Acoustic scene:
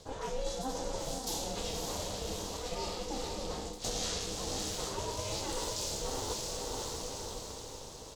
crowded indoor